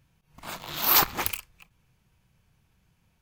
OBJZipr Zipper Purse Olympus LS-P4
Opening a purse, sound of a zipper. Recorded with Olympus LS-P4.
field-recording, zipper, purse